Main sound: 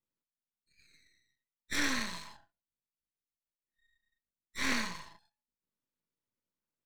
sigh